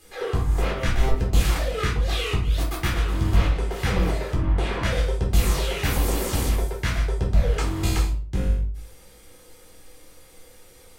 Laser Like Beat 1
A beat that contains laser-like sounds.
Complex, High-Q, Laser, Synth